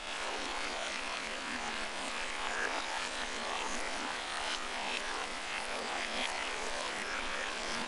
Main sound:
stream or river